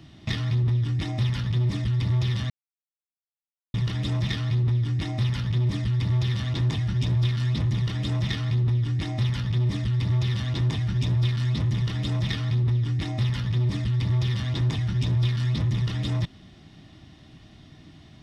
congo5guitar
acoustic, Drum, drums, guitar, improvised, loop, percussion